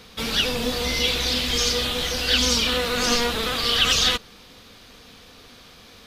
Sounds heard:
insect, wild animals, animal